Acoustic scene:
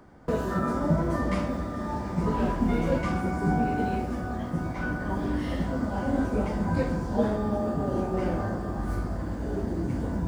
cafe